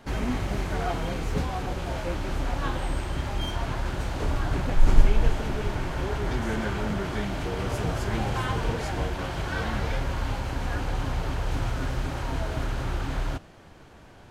Thailand passenger commuter train open air on board idling in Wongwian Yai train station +long diesel engine revs